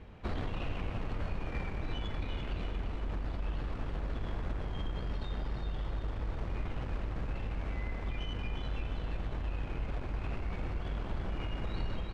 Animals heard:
American Robin, Black-throated Green Warbler, Blue-headed Vireo, Hermit Thrush